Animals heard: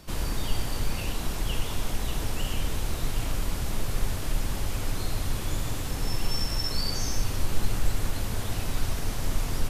Black-throated Green Warbler, Eastern Wood pewee, Scarlet Tanager